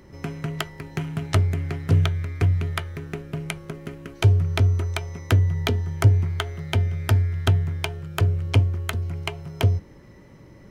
A short jati (phrase) played on the Mridangam, a percussion instrument used in Carnatic Music of India. It is a part of a long Mridangam solo. The Mridangam is tuned to C#.